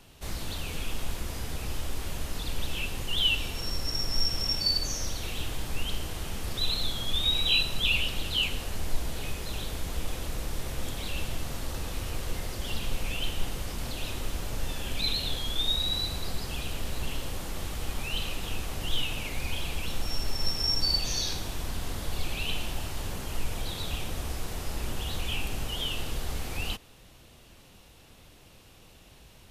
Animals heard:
Black-throated Green Warbler, Blue Jay, Eastern Wood pewee, Red-eyed Vireo, Scarlet Tanager